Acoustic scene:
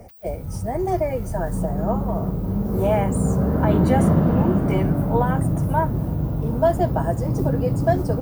car